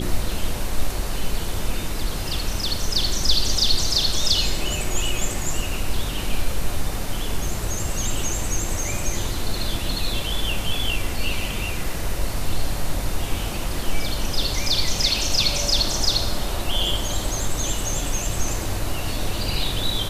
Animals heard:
Black-and-white Warbler, Ovenbird, Red-eyed Vireo, Rose-breasted Grosbeak, Veery